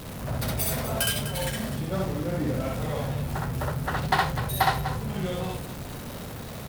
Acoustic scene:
restaurant